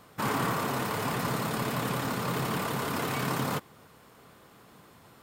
Parked at Stoplight of Busy Intersection
Sitting at a busy intersection at 3:00 in the afternoon with my window rolled down.
busy, cars, down, drive, driving, intersection, road, Stoplight, traffic, traffic-light, trucks, vehicles, window